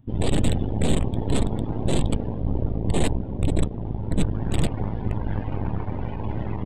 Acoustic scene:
residential area